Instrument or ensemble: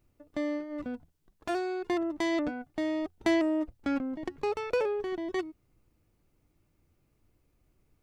acoustic guitar